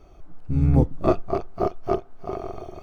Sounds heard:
laughter, human voice